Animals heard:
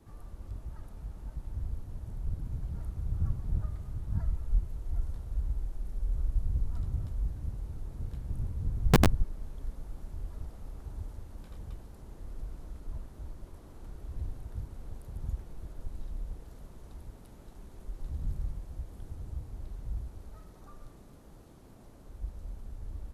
Canada Goose